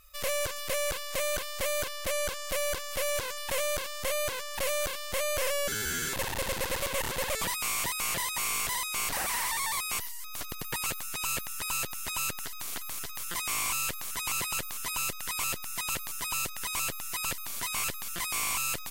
check your volume! Some of the sounds in this pack are loud and uncomfortable.
A collection of weird and sometimes frightening glitchy sounds and drones.
My computer had a complete meltdown. All I did was ask it the meaning of life.
Created in audacity by importing a a bmp into audacity as raw data.